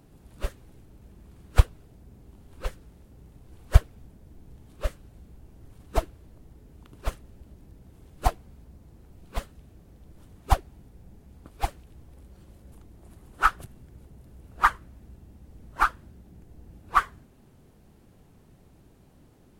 Series of whooshes recorded outdoors with two different small branches. The first, roughly half, is a deeper thumping whoosh and the latter half is a higher pitch one with a whine in some spots.